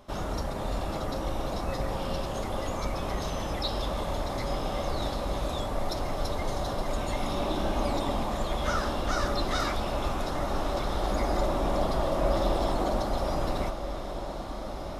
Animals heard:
American Crow, Red-winged Blackbird